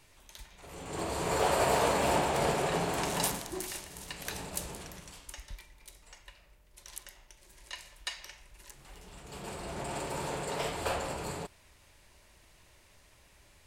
metal shop hoist chains thick rattle pull on track1
chains, hoist, metal, pull, rattle, shop, thick, track